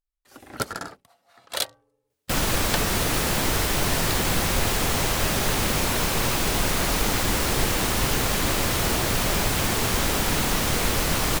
open-cd-player-play-close
Opening a CD player, putting a disc in, closing, and pushing play.
audio, cd, cd-player, disc, foley, machine, mechanical, media, recording, technica, vibrating, walkman